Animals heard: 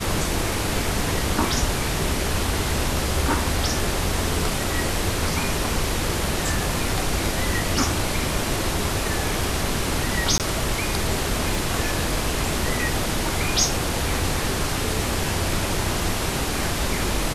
unidentified bird